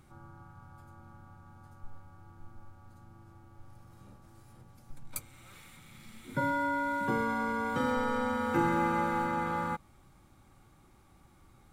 Grandfather clock 2
Grandfather Clock - Westminster chimes - just chimes - NO clock ticking - recorded with Zoom H4